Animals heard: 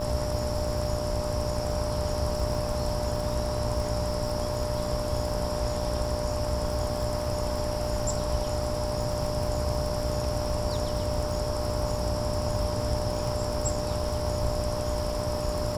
American Goldfinch, Black-capped Chickadee